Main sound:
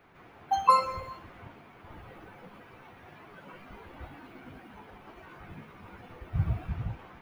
sniff